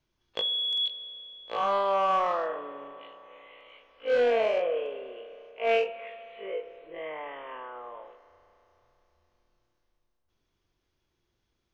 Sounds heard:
alarm